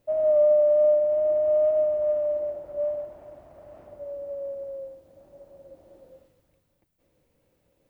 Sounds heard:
wind